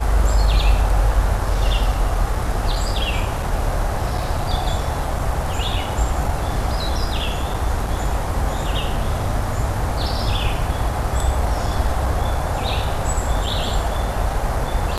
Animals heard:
Black-capped Chickadee, Red-eyed Vireo